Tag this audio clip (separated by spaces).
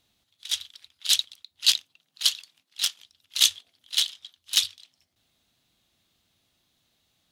viento Cascos mar